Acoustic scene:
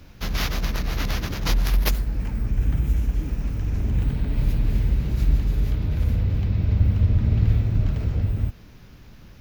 bus